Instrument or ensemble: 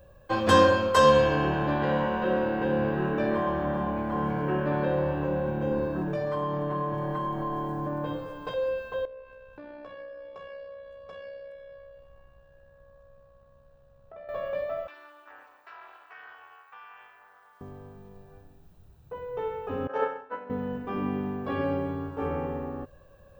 solo piano